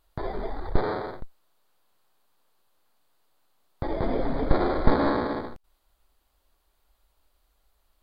Pacifier 0bject count4
Amore! A more strange strangling HIT LOOP!